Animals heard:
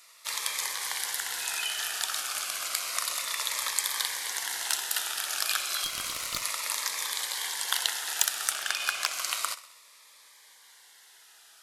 Black-capped Chickadee, Wood Thrush